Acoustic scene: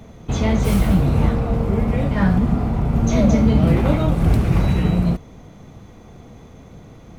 bus